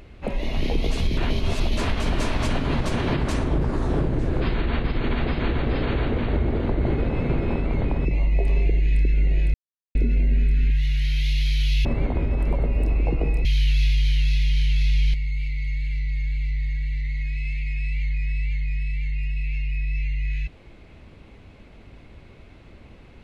old navy glory